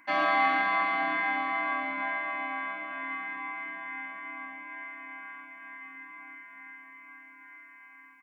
Sinister ambient sound with a lot of reverb and some dramatic background melody.
Gothic, dramatic